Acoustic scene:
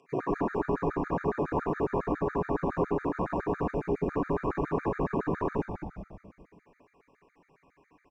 car